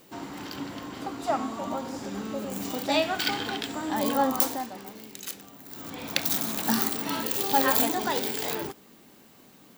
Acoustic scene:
cafe